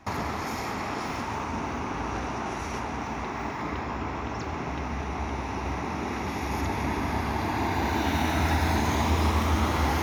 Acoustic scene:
street